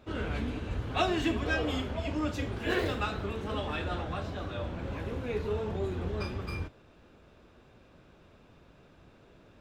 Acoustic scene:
restaurant